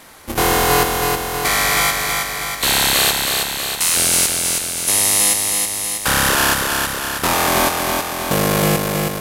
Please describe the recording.
Dark Synth analog electronic tweaking distortion motion sequence